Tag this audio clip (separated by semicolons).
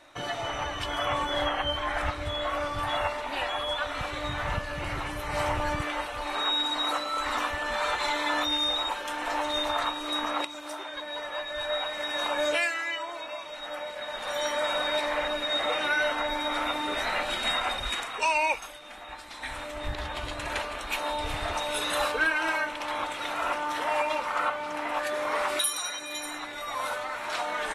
crowd; festival; jeanne; malta; performance; poland; poznan; simone; street; theatre